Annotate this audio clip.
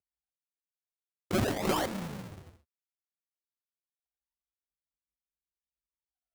power-down-01
06.22.16: Synthesized FX, generic for powering down, losing a life, or in anyway shutting off a machine.